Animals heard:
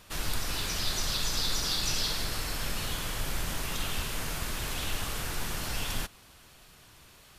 Ovenbird, Pine Warbler, Red-eyed Vireo